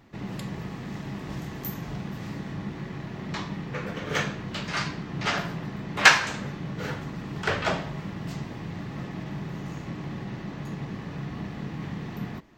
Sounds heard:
door open close, footsteps, keychain